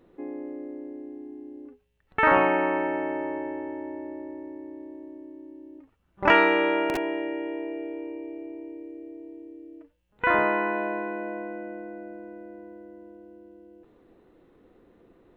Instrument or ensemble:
electric guitar